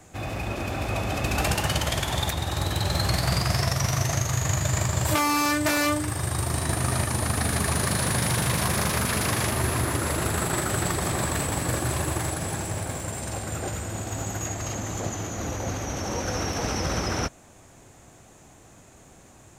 Type 20s leaving Train at Crewe
Gorgeous sound of two vintage British diesel locos pulling a 13 carriage train. Recorded using the built in mics on a Cannon Powershot G15 then processed to try and remove as much wind noise using iZotope Ozone in M/S mode, (Much of the wind noise was in the side channel).